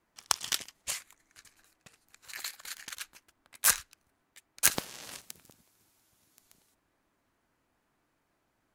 Matchbox Lighting Match Stick
Opening of a small matchbox, grabbing a match and lighting it. I had to strike the surface twice, the match gets lit with the second strike. It gets blown out at the end. After striking the phosphorus surface, the noise you hear is actually caused by the flame and burning wood and escaping gases on the match!
Recorded with Sennheiser ME 64 on Focusrite Scarlett.
If you use my sound I would love to see, how. If you like, share your project.